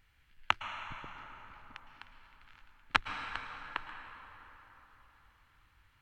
cutting carrot 4
Cutting a carrot with a large cleaver, for variety, as slowly as possible. Recorded with a Cold Gold contact mic into a Zoom H4 recorder.